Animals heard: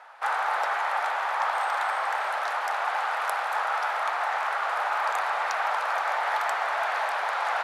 unidentified bird